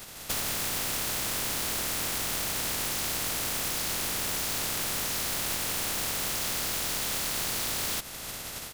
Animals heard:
Least Flycatcher, Ovenbird